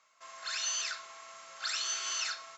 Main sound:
slide rail